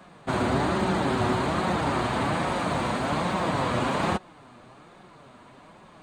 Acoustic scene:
street